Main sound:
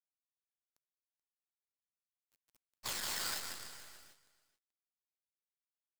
sniff